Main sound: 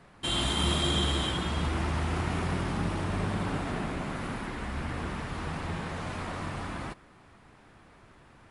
truck